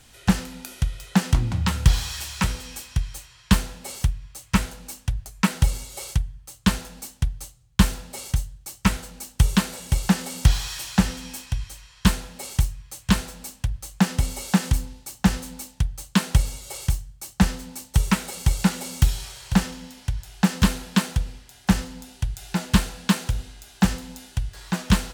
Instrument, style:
drum kit, rock